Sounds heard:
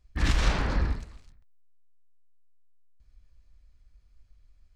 boom, explosion